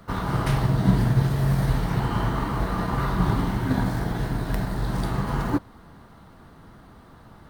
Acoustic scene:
elevator